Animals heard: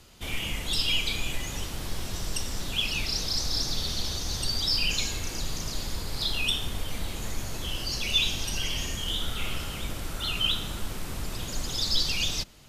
American Crow, Black-and-white Warbler, Black-capped Chickadee, Black-throated Blue Warbler, Black-throated Green Warbler, Mourning Warbler, Ovenbird, Red-eyed Vireo, Scarlet Tanager, Unknown Woodpecker, Wood Thrush